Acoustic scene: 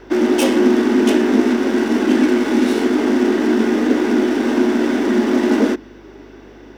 subway